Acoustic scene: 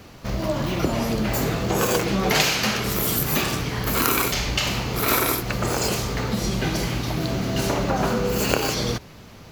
restaurant